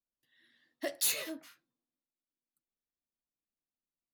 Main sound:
sneeze